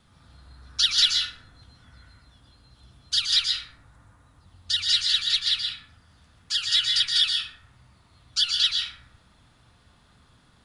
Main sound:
bird chirp